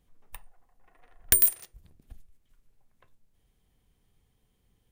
Coin Sounds
Recorded myself dropping, spinning, flicking, tapping, etc a quarter on the counter in my bathroom. It kept falling off the edge (the first bit of sound is from the quarter falling in the trash next to the counter lol). Recorded using my Zoom H4n with it's built-in mics, XY array at 90 degrees.
cash, coin, quarter